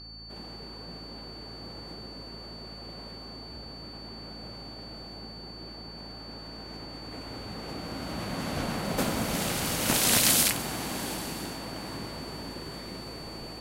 Ola de mar golpeando de frente.
Sea wave frontal hit.